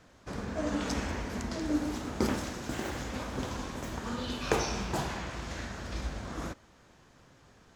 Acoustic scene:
elevator